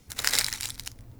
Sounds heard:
crushing